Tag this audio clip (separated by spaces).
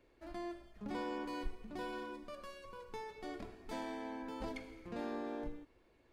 jazz guitar acoustic instrumental music experimental atmospheric improvised